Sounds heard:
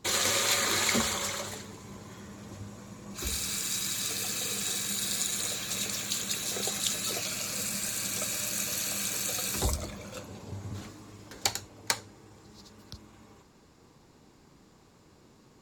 light switch, running water, toilet flushing